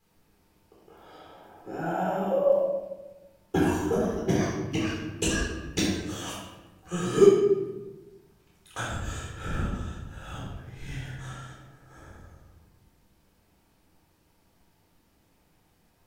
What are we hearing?
Man begs to be saved while dying.